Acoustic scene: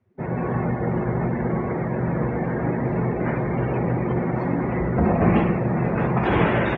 cafe